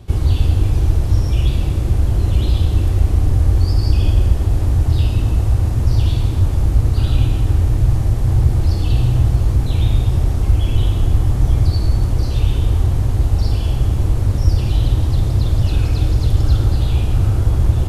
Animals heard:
Ovenbird, Red-eyed Vireo